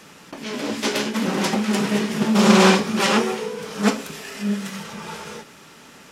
chaise glisse3
dragging a wood chair on a tiled kitchen floor
chair, furniture, tiled, wood, floor, squeaky, dragging